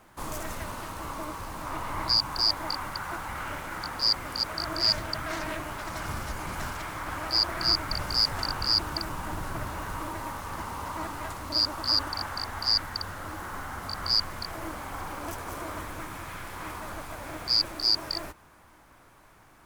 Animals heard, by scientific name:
Eumodicogryllus bordigalensis